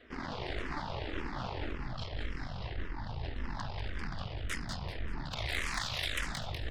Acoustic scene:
restaurant